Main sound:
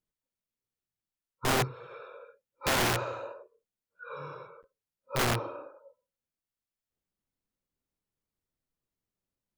sigh